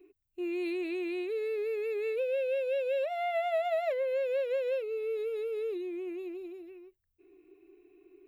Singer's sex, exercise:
female, arpeggios